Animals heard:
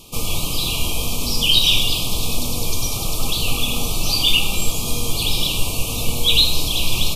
American Crow, Blue Jay, Chipping Sparrow, Red-eyed Vireo, Wood Thrush